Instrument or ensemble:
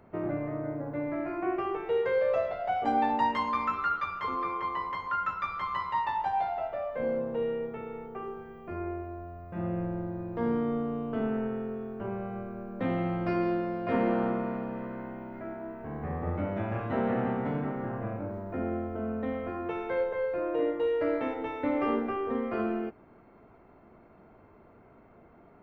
solo piano